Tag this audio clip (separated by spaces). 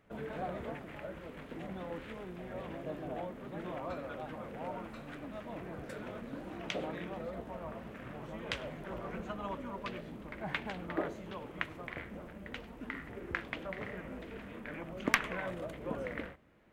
field-recording boules